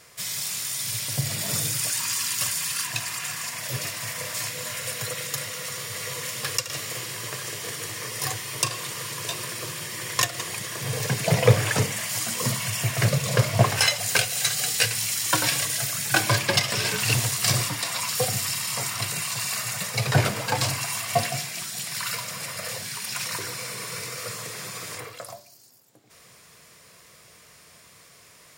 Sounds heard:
cutlery dishes, running water